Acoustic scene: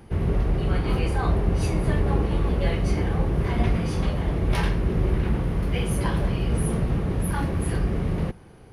subway